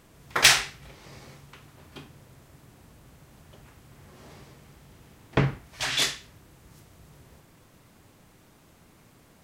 Opening-and-closing-old-wardrobe
Opening my old wardrobe, squeaky sound. The closing is much more quiet.
closing, opening, clothing-and-accessories, wardrobe